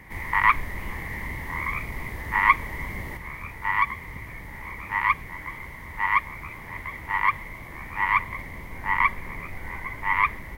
Pacific tree frogs (Pseudacris regilla) croaking in a disused quarry. This clip has one frog close, others in middle distance. Quite a bit of wind noise from nearby trees.
spring, nature, frogs, pond, croak, swamp